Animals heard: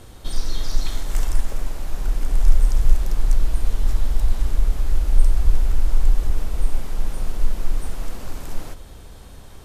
Ovenbird